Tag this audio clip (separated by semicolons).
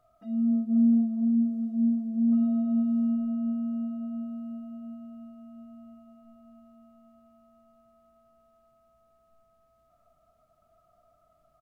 bowl; drone; harmonic; singing-bowl; thalamus-lab; tibetan; tibetan-bowl